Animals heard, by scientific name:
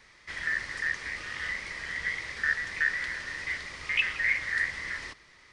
Boana bischoffi, Scinax perereca, Sphaenorhynchus surdus